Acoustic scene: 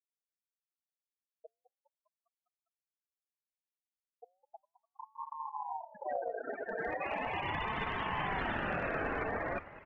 street